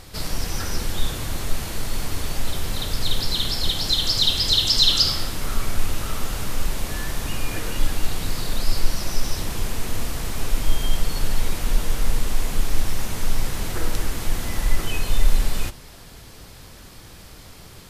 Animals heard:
American Crow, Hermit Thrush, Northern Parula, Ovenbird, Yellow-rumped Warbler